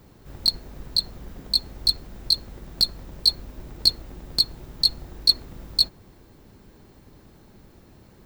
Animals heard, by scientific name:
Loxoblemmus arietulus